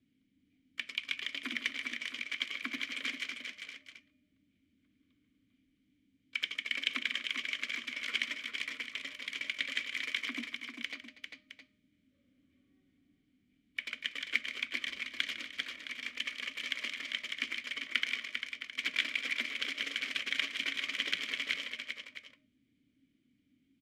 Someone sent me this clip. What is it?
buckling spring keyboard typing
Typing at various speeds on a 1981 IBM Model F buckling spring keyboard.
keyboard-typing, hacking, buckling-spring, typing, key-press